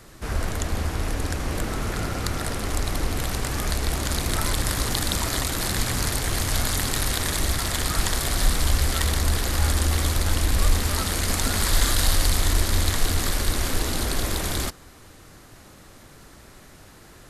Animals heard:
Canada Goose